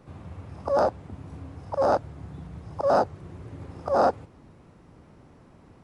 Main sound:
sneeze